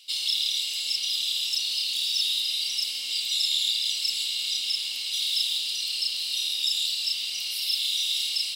Fall Field Crickets - 1
Recording of fall field crickets (chirping/droning) on 10.6.2014 in the deep woods of East Texas - used a Tascam DR-680 recorder (Busman mod) with 2 Rode NT1A mics. Mics setup with 120°angle/21cm spacing, 6 feet above ground. Recorded 1am to 4am - fairly quiet except for highway traffic 2-3 miles away. Light breeze from direction of highway, which brought in traffic noise some. Download is smoother sounding, less brittle.
Technical:
EQ'd down distant traffic noise and wind, most everything from 1500 Hz and lower. Rolled off everything < 16 Hz. NT1A's tend to be a little bright, so also EQ'd opposite the mics' freq chart to smooth out sound better. Stereo width okay, no adjustment. Did EQ a couple of crickets down, mainly some loud ones closest to the mics. That made it easier to hear crickets with lower tones and those droning instead of chirping.
tascam-dr680, boykin-springs, forest-crickets, NT1A, crickets, fall-field-crickets, chirp, east-texas, chirping, field-crickets